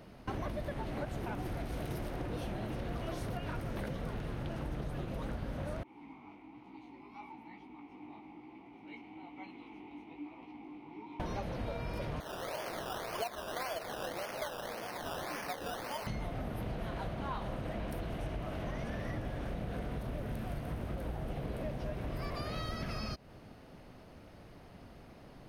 crowd - people walking along at the corner of Red Square near Historical museum, Moscow, summer 2014
crowd, field, Moscow, recording, Red, Square